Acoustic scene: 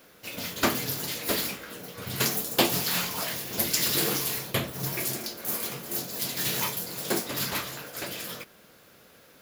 restroom